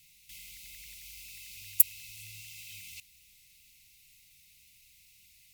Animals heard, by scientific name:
Poecilimon ornatus